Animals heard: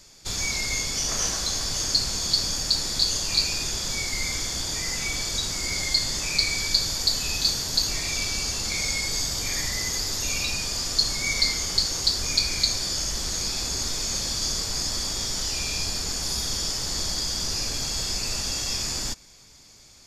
Amazonian Pygmy-Owl, Hauxwell's Thrush, unidentified bird